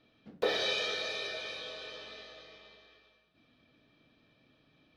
a home made rim shot for comedic effect.
comic, effect, rim-shot